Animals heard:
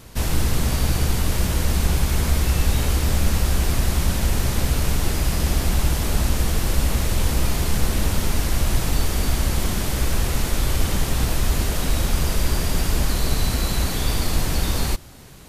Black-throated Green Warbler, Hermit Thrush, Winter Wren